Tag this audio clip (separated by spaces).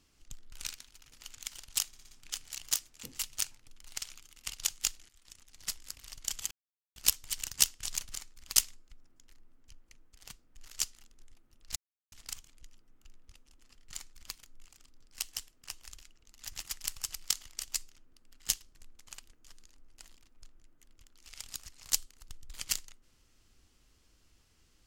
Rubiks Rubikscube Cube Crunch Click Puzzel